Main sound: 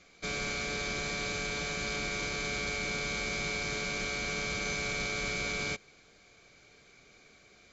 pump